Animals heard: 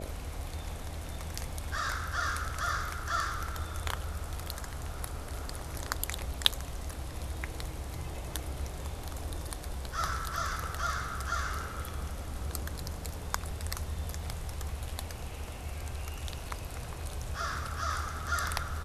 American Crow